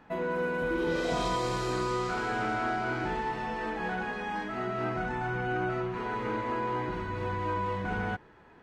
Orchestral adventure theme featuring full orchestra instrumentation.
Hifi, suitable for professional projects.
action, adventure, adventurous, cello, cinematic, danger, dramatic, drums, epic, film, flute, happy, horns, intro, joy, melodic, melody, movie, music, orchestra, orchestral, quality, song, soundtrack, strings, suspense, theme, viola, violin